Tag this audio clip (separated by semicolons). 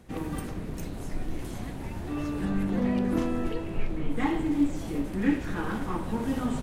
announcement; platform; railway; station; train